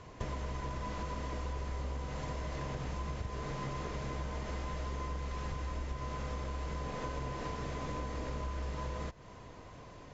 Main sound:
fan